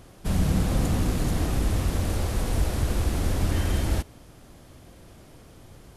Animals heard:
Red-eyed Vireo